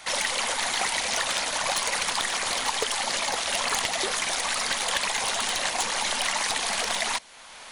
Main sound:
stream or river